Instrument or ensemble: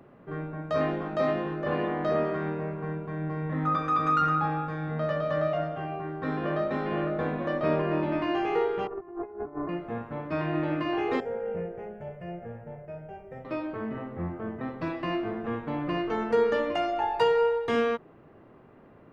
solo piano